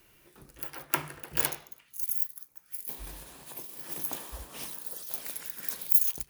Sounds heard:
door open close, keychain